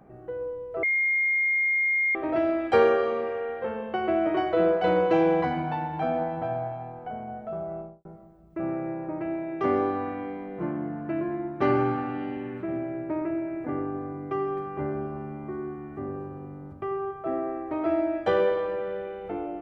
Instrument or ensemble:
solo piano